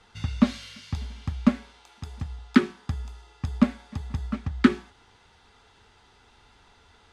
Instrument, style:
drum kit, blues